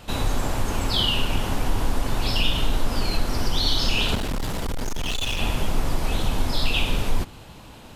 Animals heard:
Black-capped Chickadee, Black-throated Blue Warbler, Blackburnian Warbler, Red-eyed Vireo